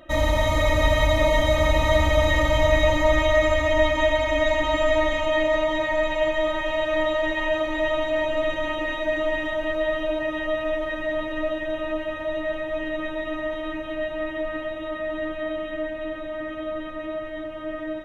ambience 03 lightgrey
Sound 3/4, the second highest note - thus light grey, of my epic ambience pack.
Created in Audacity by recording 4 strings of a violine, slowing down tempo, boosting bass frequencies with an equalizer and finally paulstretch. Silence has been truncated and endings are faded.
thrill, ambient, dramatic, atmosphere, suspense, drone, deaf, speechless, atmos, ambiance, tension, space, ambience, numb, soundscape